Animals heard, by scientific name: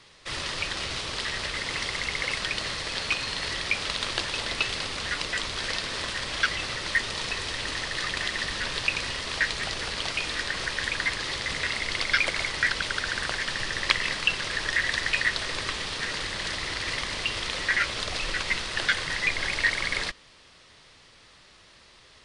Boana bischoffi, Elachistocleis bicolor, Sphaenorhynchus surdus